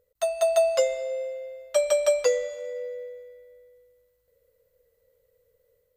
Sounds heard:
doorbell, door, domestic sounds and home sounds, alarm